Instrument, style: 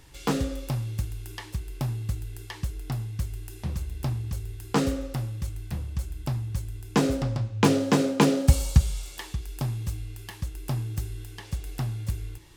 drum kit, afrocuban